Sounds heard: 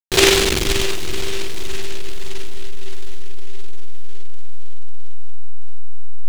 piano, keyboard (musical), musical instrument, music